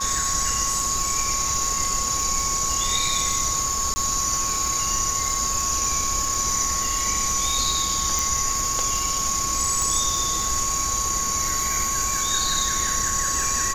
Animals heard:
Black-faced Antthrush, Buff-throated Woodcreeper, Gray Antwren, Hauxwell's Thrush, Long-winged Antwren, Piratic Flycatcher